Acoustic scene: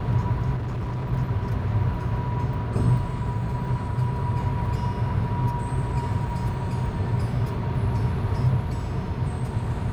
car